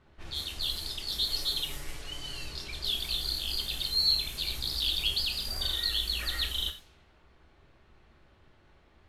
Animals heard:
Erckel's Francolin, Eurasian Skylark, Hawaiian Hawk